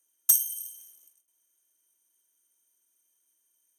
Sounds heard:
tambourine, percussion, musical instrument, music